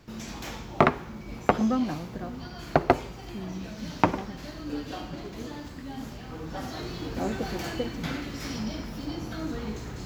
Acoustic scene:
restaurant